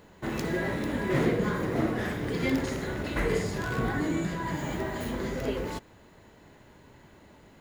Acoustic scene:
cafe